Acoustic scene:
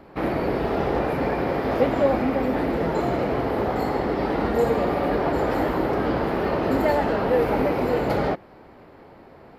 crowded indoor